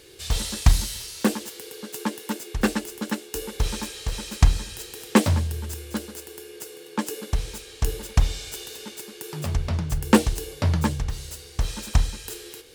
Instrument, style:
drum kit, jazz